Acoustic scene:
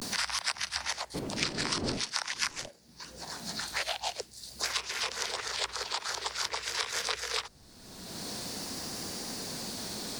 restroom